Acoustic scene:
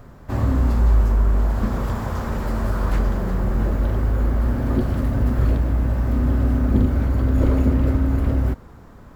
bus